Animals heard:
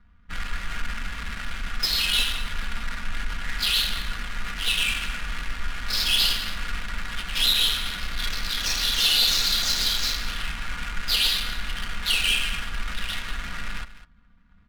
Ovenbird, Red-eyed Vireo